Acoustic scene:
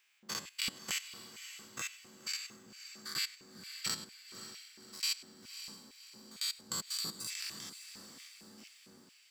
kitchen